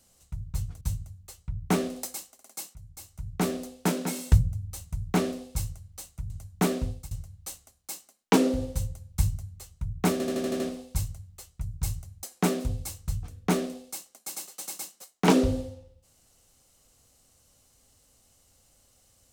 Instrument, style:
drum kit, hiphop